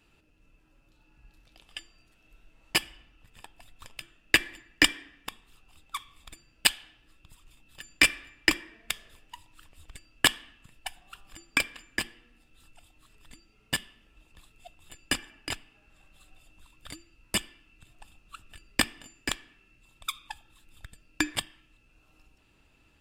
A rhythmic pattern produce by a bottle and lovely accompanist, bottle top.